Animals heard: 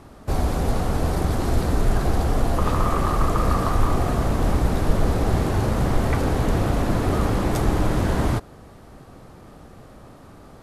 Yellow-bellied Sapsucker